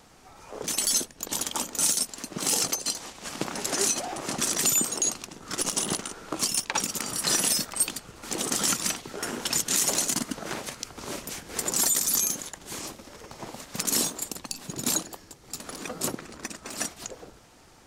tools rummaging through tools ext metal debris